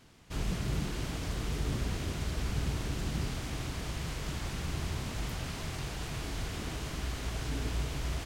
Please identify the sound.
Two of the thunderclaps during a thunderstorm that passed Amsterdam in the evening of the 16Th of July 2007. Recorded with an Edirol-cs15 mic. on my balcony plugged into an Edirol R09.
field-recording, thunderstorm, nature, thunder, rain, thunderclap